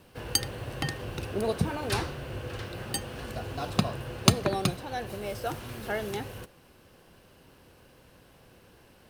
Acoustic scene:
restaurant